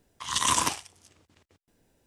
That delicious crunchy sound!
bite, biting, chew, chewing, chip, chips, crisp, Crisps, Crispy, crunch, crunching, crunchy, eat, eating, food, fried, human, male, man, mouth, mush, potatoes, voice